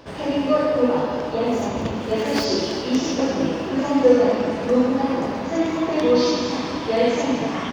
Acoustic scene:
crowded indoor